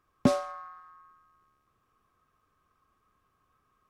Hi snare 1
My recording of my snare hit with a higher tone.
recording, drums, live, snap